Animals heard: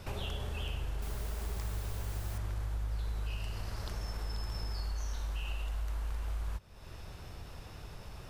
Black-throated Blue Warbler, Black-throated Green Warbler, Scarlet Tanager